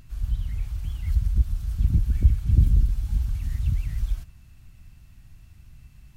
Hillside meadow 20200328
A slight breeze on a hillside in West Virginia with birds chirping. Light traffic in the distance.
birds, field-recording, hillside, nature, Spring, traffic, wind